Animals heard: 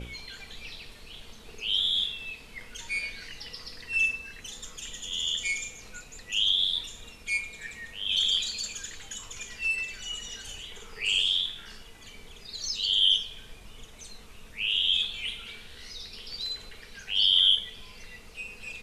Apapane, Warbling White-eye